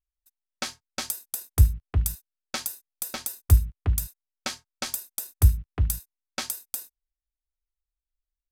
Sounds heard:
snare drum, drum kit, drum, percussion, musical instrument, music